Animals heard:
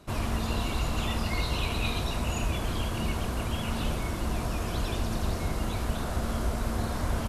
American Robin, Northern Flicker